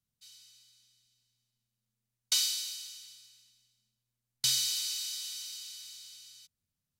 1983 Atlantex MPC analog Drum Machine cymbal sounds
drum, analog, mpc, cymbal, 1983